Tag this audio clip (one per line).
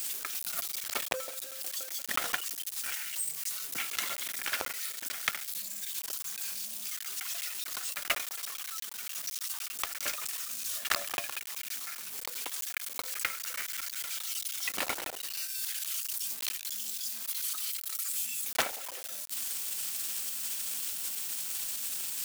pile
stone
falling
hit
fall
impact
SFX
bunch
floor
scraping
wood
drop